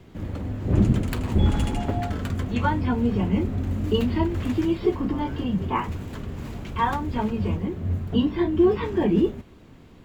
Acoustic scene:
bus